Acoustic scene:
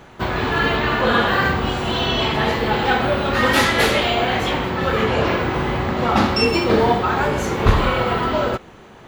restaurant